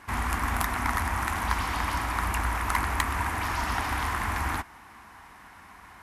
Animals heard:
Wood Thrush